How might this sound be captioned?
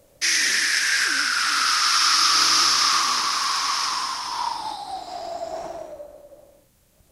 Woosh3 Dn 5b 135bpm
Downwards woosh
5 bars @ 135bpm
beatbox, creative, dare-19, loop